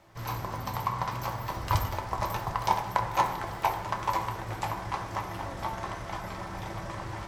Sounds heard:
livestock and farm animals and working animals, animal